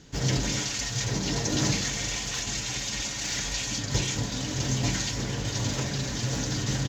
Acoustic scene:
kitchen